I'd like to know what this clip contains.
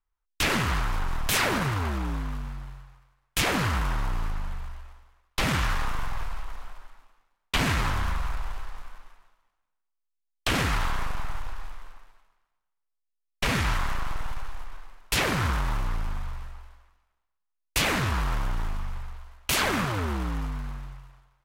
Collection of space shooter SFX for cutting and using in your game.